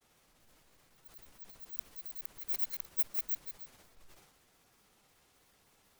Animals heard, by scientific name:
Odontura stenoxypha